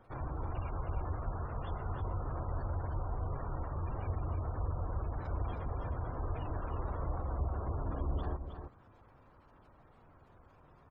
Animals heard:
Red-eyed Vireo